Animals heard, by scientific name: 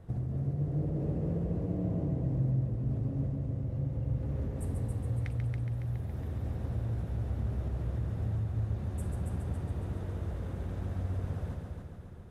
Microcentrum rhombifolium